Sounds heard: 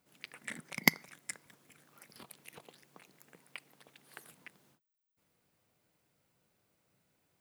cat, domestic animals and pets, animal